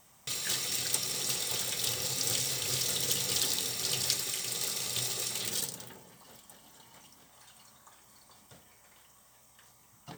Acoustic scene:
kitchen